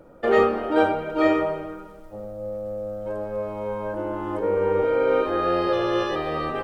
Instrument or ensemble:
wind octet